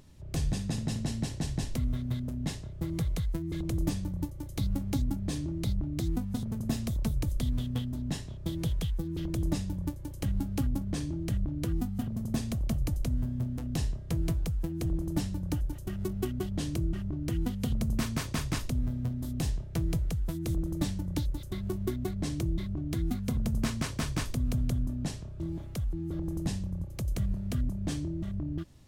Synth Loop 1
Synth, Instrumental, Synthwave, Loop, Loops